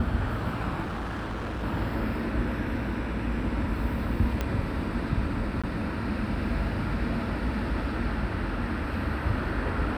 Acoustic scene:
residential area